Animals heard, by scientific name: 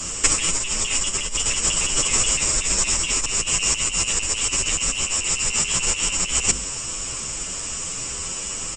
Sphaenorhynchus surdus